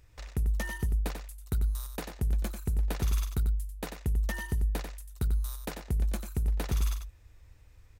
Glitch Drumloop
Short drumloop with a glitchy feel in it.